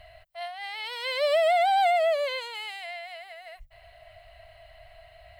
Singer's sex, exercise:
female, scales